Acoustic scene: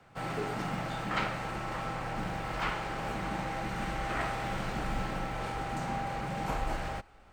cafe